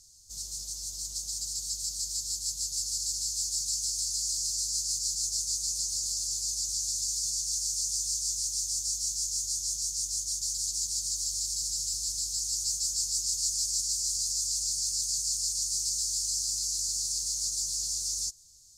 Crickets+sea-1
Recorded with Zoom H2N on a vacation on Cyprus.
Beach, Cyprus, Ocean, Sea, Waves, coast, field-recording, people, seaside, shore, water